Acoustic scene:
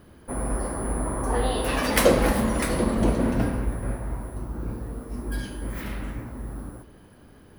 elevator